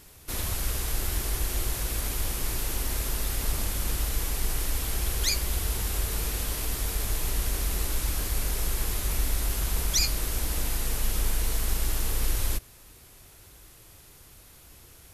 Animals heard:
Hawaii Amakihi